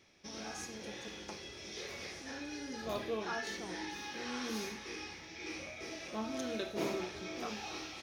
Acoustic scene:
restaurant